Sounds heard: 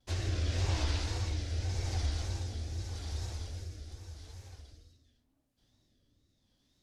idling, engine starting, car, motor vehicle (road), vehicle, engine